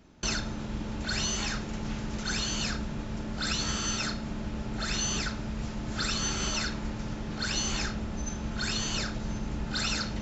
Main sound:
slide rail